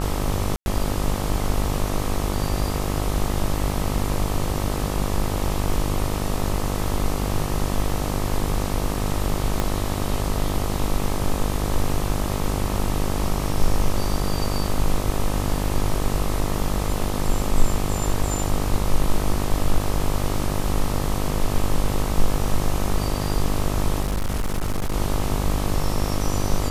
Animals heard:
Black-throated Green Warbler, Golden-crowned Kinglet